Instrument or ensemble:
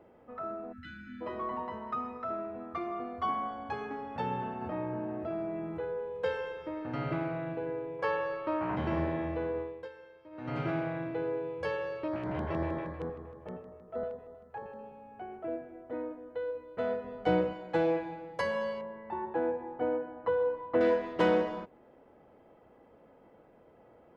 solo piano